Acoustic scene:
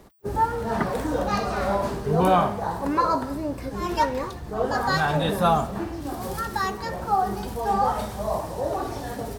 restaurant